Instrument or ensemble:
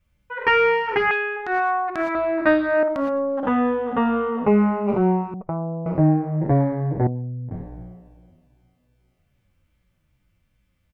electric guitar